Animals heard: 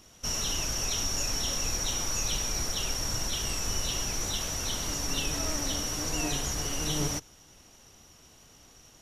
Kikuyu White-eye, Yellow-whiskered Greenbul